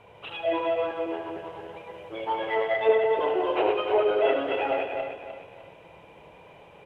Orchestral Phone Message 10
recorded on a phone, mysteriously, as a message on my answering machine. I have no knowledge as to who recorded it, where it was recorded, or whether it came from a live performance or not. All of the segments of this set combine sequentially, to form the full phone message with the exception of this, and the following sample. There was a momentary pause in the message that contained a short, fumble sound as it stopped, followed by a brief period of silence, and then another, nearly identical fumble sound as the music began to play again. if you are interested in the fumble sounds, they are labled "Phone Bump [1-5]"
bad, bass, cello, cheap, dirty, glitch, glitchy, message, orchestral, phone, recording, viola, violin